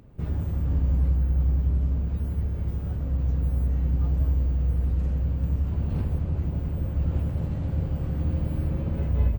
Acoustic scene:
bus